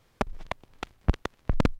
Short clicks and pops recorded from a single LP record. I carved into the surface of the record with my keys and then recorded the sound of the needle hitting the scratches.